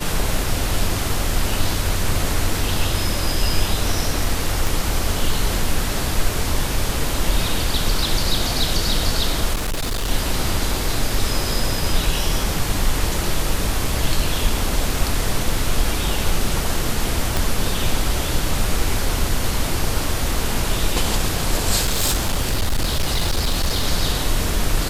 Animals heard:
Black-throated Green Warbler, Ovenbird, Red-eyed Vireo